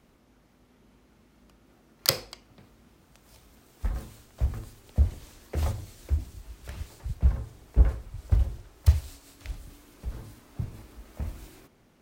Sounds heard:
footsteps, light switch